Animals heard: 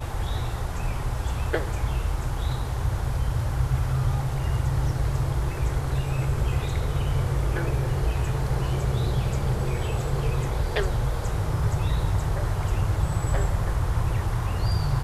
Cedar Waxwing, Eastern Towhee, unidentified bird